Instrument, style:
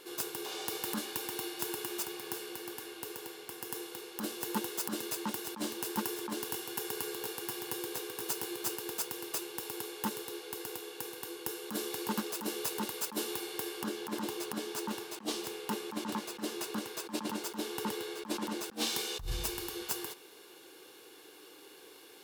drum kit, jazz